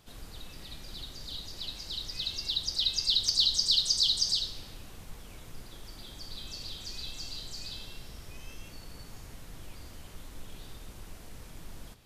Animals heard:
Black-throated Green Warbler, Ovenbird, Red-breasted Nuthatch